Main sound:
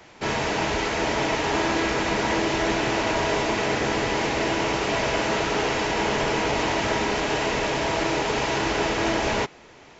fan